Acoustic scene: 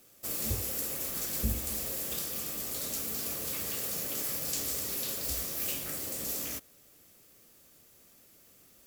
restroom